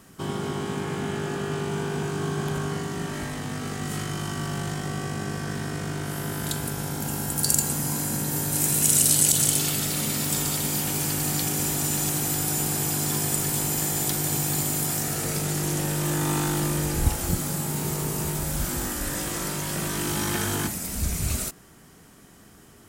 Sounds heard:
coffee machine, microwave, running water